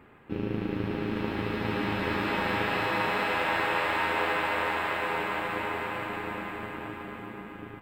Low Dive Bomb Drones
I Created this sound using the ipod app droneo(i do all my recordings with an ipod touch $th generation).it was then processed using the ipod app sample wiz and recorded using the ipod app twisted wave,linked up using the ipod app audiobus.I hope you all enjoy and/or are able to use this